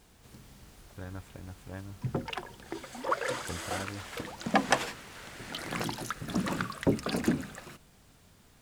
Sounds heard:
boat and water vehicle, vehicle